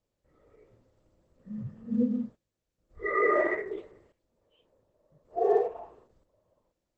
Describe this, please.
Creepy Breath2
Breath, Breath2, Creepy, CreepyBreath, CreepyBreath2, fivenightsatfreddy, fivenightsatfreddys, fnaf4, fnaffangame, survivewithspringtrap